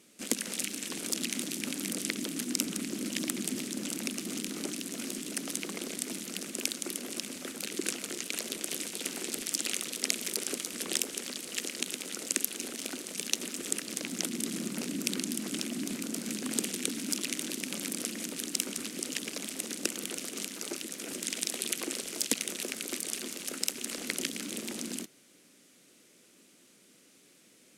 Snow falling in the Scottish borders